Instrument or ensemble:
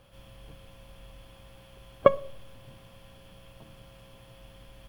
electric guitar